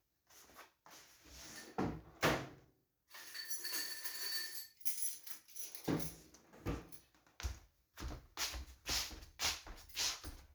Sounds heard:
footsteps, keychain, wardrobe drawer open close